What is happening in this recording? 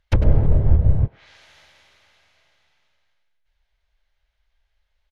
STM1 Uprising 5
Over processed bass hit. Five distinctive hits. Delay. Fades with soft metal sound.
bass, metallic, delay